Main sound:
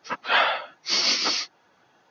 sniff